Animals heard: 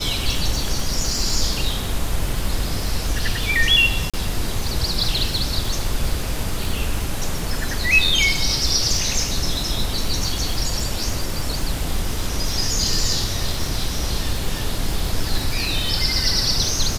Black-throated Blue Warbler, Blue Jay, Chestnut-sided Warbler, Indigo Bunting, Ovenbird, Red-eyed Vireo, Wood Thrush